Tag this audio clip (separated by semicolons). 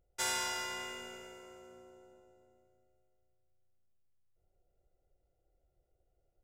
tb-303; drums; softsynth; realism; percussion; cymbal; pro; abl